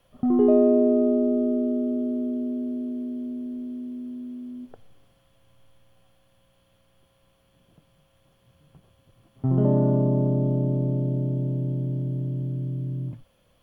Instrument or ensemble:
electric guitar